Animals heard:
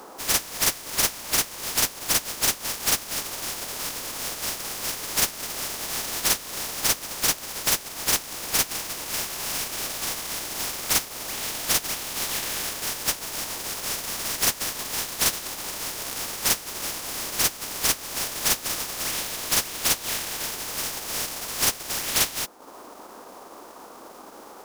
Black-capped Becard, Black-faced Antthrush, Dusky-capped Greenlet, Gray Antbird, Hauxwell's Thrush, Screaming Piha